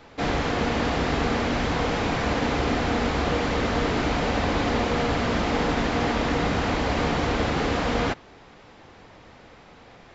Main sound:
fan